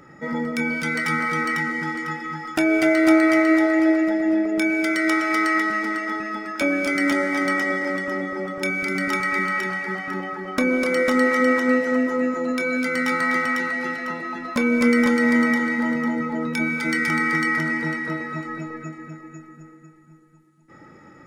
fantasy tune
Fantasy music created for various purposes. Created with a syntheziser and recorded with MagiX studio.